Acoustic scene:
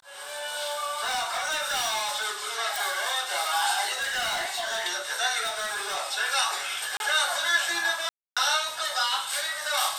crowded indoor